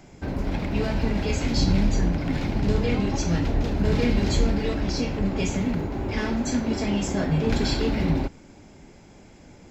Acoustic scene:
bus